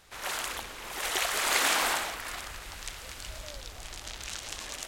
Sea Water on pebbles
Close-up recording of the peculiar sound made by water washing the pebbles on the beach of Etrétat (Northern France).
sea, beach, pebbles, water, seashore, field-recording